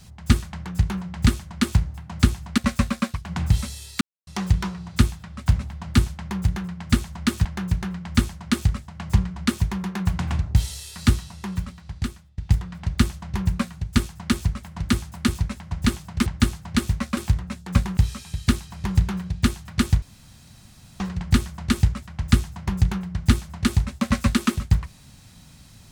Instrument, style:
drum kit, rock